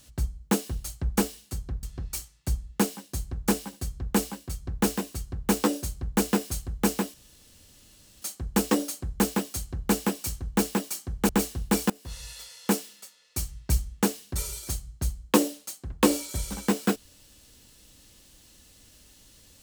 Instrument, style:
drum kit, rock